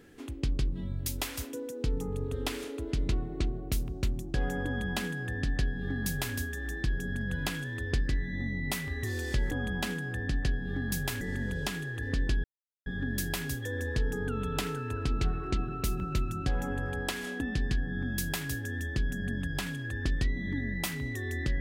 ASM goof LOOP 4B Soul
A loop created in Reason 7.